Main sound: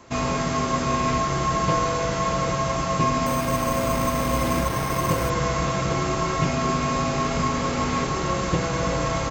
slide rail